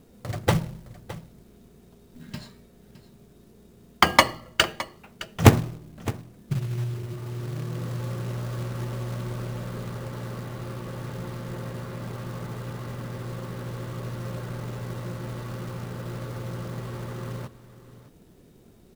Heating up my lunch. Open microwave, put in plate, turn on microwave, wait, ding, open microwave, get food, close microwave.
Recorded with Rode NTG-2 mic into Zoom H4.
appliance, bell, ding, drone, kitchen, life, lunch, machine, microwave, plate